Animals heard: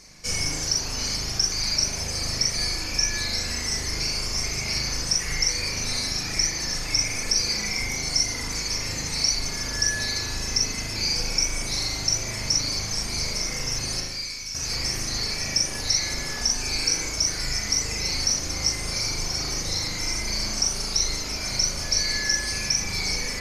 Collared Trogon, Gray Antwren, Hauxwell's Thrush